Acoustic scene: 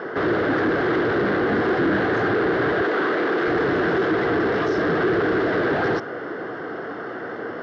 subway